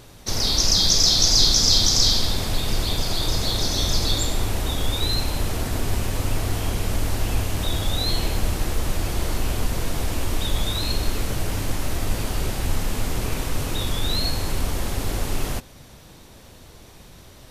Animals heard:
Black-capped Chickadee, Eastern Wood pewee, Ovenbird